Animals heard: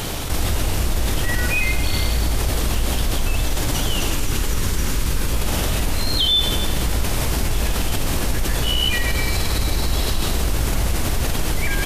Black-and-white Warbler, Pine Warbler, Rose-breasted Grosbeak, Wood Thrush